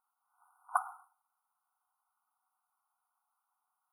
Closing a 64 years old book, hard covered and filled with a very thin kind of paper.